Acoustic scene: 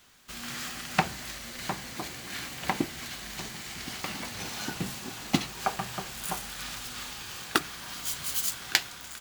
kitchen